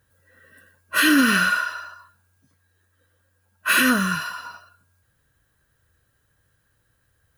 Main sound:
sigh